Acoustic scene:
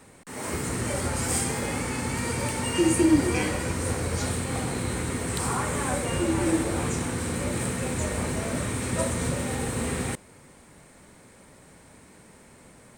subway station